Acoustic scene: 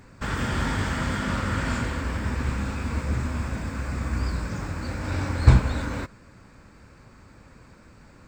residential area